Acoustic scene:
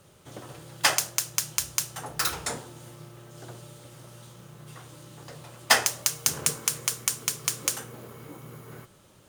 kitchen